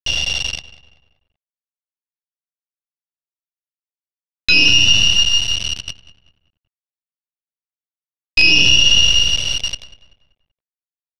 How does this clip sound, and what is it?
Heatsink Ping 01
Small aluminum heat sink plinked with finger nail. Some of them are cut off early, sorry about that.
CAD E100S > Marantz PMD661